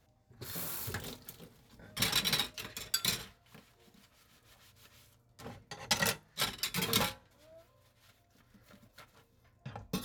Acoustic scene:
kitchen